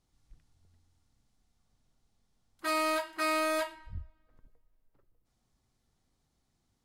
air horn close and loud
up close air horn of truck
loud, truckair-horn, close